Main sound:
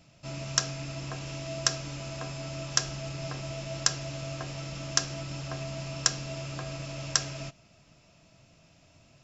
valve